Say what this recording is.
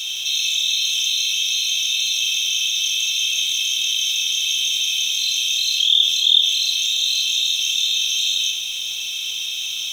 Crickets Close and Distant Night
Field recording of crickets calling at night with close and distant perspectives
ambience, crickets, field-recording, forest, high-frequency, insects, jungle, nature, night, stereo